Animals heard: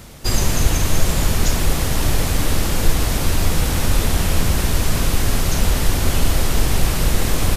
Winter Wren